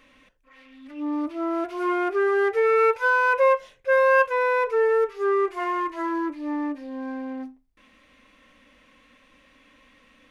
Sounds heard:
wind instrument and woodwind instrument, musical instrument, music